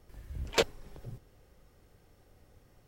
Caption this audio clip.
I recorded this sound back in 2002. Button from turning something on.